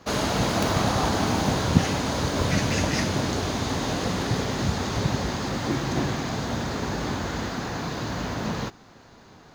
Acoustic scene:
park